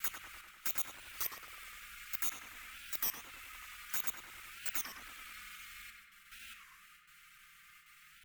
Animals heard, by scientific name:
Poecilimon veluchianus